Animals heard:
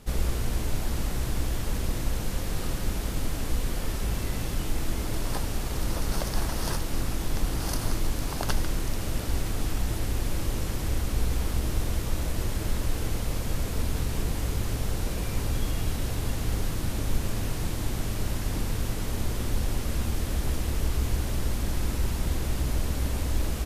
Hermit Thrush